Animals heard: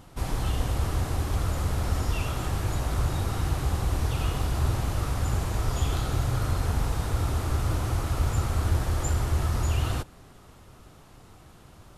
American Crow, Black-capped Chickadee, Red-eyed Vireo